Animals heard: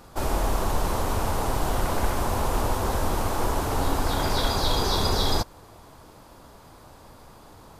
Ovenbird